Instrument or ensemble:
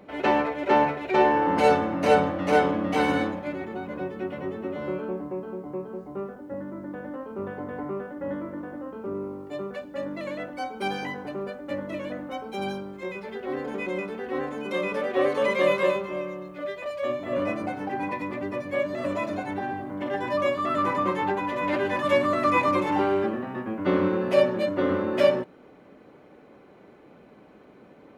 accompanied violin